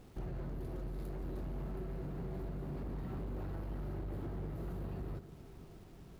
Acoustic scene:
subway